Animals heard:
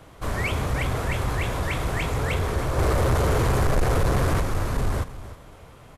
Northern Cardinal